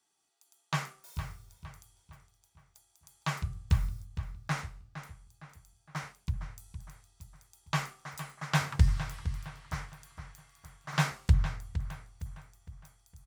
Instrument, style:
drum kit, rock